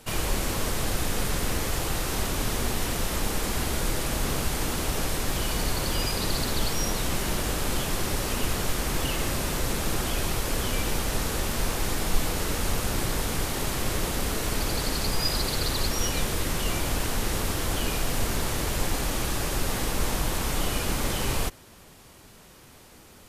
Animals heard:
American Robin, Townsend's Warbler